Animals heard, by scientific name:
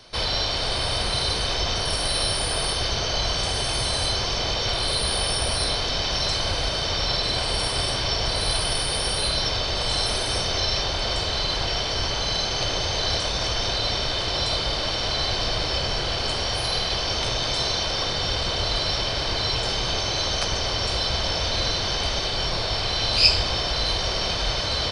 Dendropsophus minutus